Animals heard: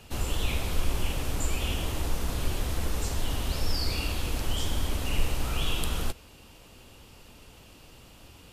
Black-capped Chickadee, Eastern Wood pewee, Red-eyed Vireo, Scarlet Tanager